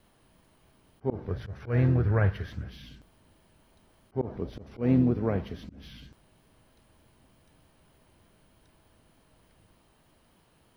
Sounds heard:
speech, human voice